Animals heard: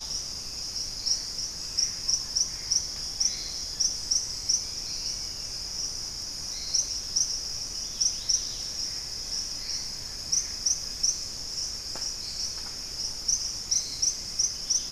Black-faced Antthrush, Dusky-capped Greenlet, Gray Antbird, Purple-throated Fruitcrow, White-crested Spadebill